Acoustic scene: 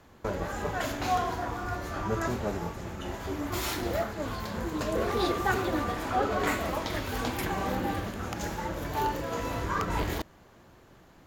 crowded indoor